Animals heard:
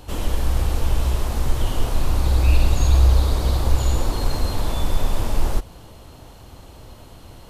Black-capped Chickadee, Brown Creeper, Pine Warbler, Scarlet Tanager